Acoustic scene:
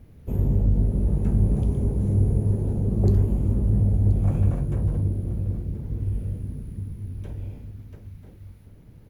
elevator